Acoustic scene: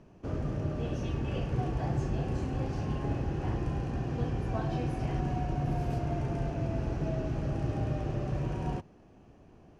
subway